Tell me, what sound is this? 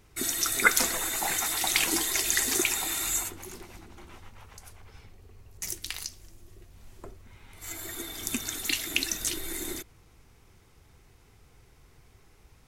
brushing teeth
grabbing the toothbrush, opening the paste and brushing the teeth a while. after all split it out and flushing the mouth.
hygiene, brush, bath, paste, teeth